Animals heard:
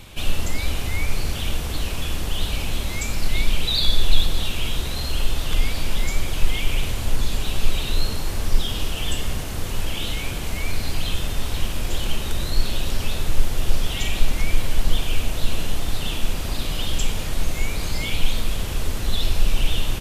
Blackburnian Warbler, Blue-headed Vireo, Eastern Wood pewee, Red-eyed Vireo, Tufted Titmouse